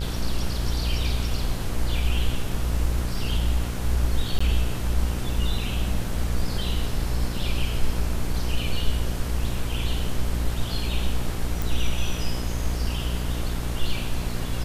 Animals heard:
Black-throated Green Warbler, Ovenbird, Pine Warbler, Red-eyed Vireo